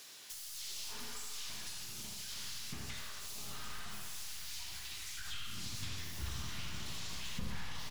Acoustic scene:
restroom